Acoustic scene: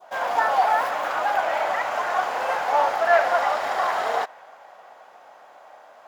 residential area